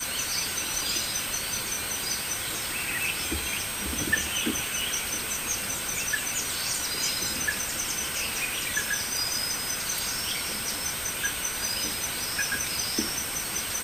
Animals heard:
Red-fronted Tinkerbird